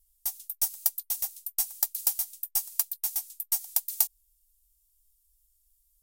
track12 nokick
part of kicks set